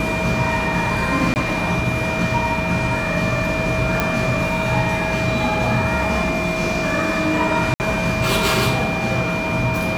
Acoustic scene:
cafe